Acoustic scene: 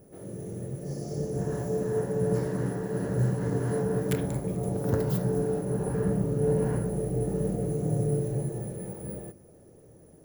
elevator